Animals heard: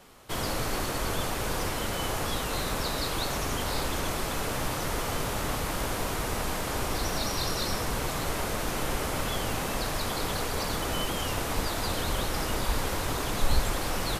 MacGillivray's Warbler, Mountain Chickadee, Yellow-rumped Warbler